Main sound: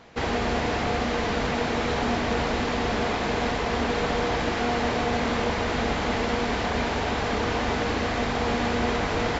fan